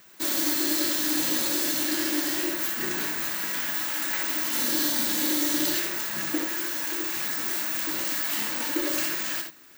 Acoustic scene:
restroom